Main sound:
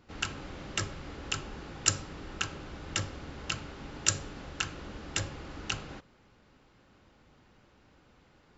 valve